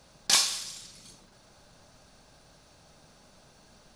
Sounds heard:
shatter, glass